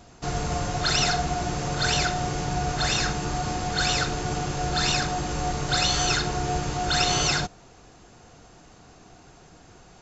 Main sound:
slide rail